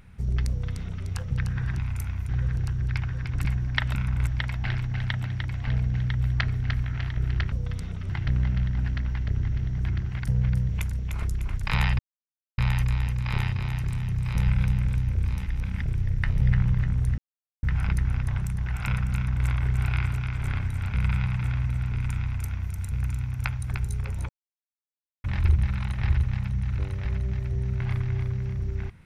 Mind Harmonics
A music by Dead Tubes Foundation
Created with bass (Cort Action V)
Guitar recorded into PC line in.
Software reverb and delay in postproduction
Software used: Audacity (free)
Noises and other sounds recorded by Shure PG58 microphone and DIY mic preamp and effected by reverb and delay made in Audacity in postproduction
For noises I used my scissors, hits on PVC tubes and metall scratch.
ambietn, background-sound, creepy, dark, delusion, drama, dramatic, drone, fear, film, frightful, ghost, Gothic, haunted, horror, macabre, music, nightmare, phantom, scary, sinister, spooky, suspense, terrifying, terror, thrill, wave, weird